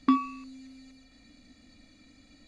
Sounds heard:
keyboard (musical), musical instrument, music